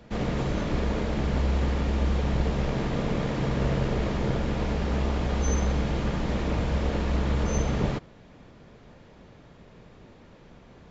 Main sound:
fan